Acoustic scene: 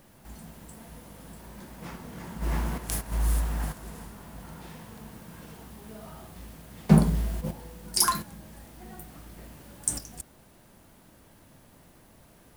restroom